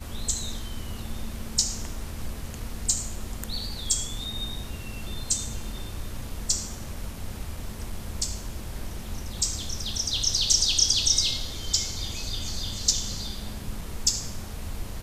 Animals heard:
Eastern Chipmunk, Eastern Wood pewee, Hermit Thrush, Ovenbird